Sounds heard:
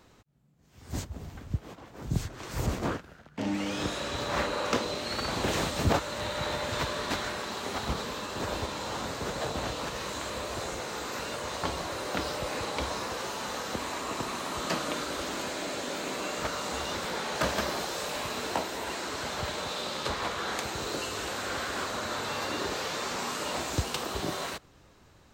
footsteps, vacuum cleaner